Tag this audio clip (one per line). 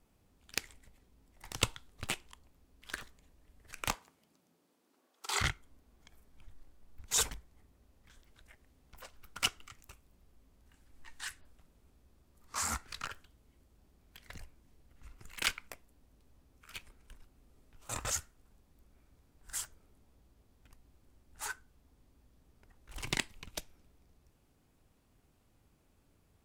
creak
foley
handle
mask
rubber
silicone
slip
squeak
stretch
water